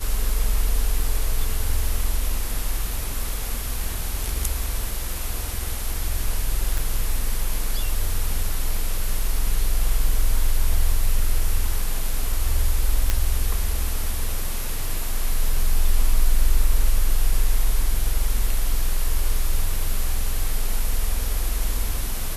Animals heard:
House Finch